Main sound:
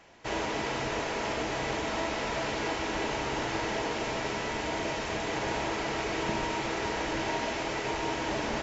fan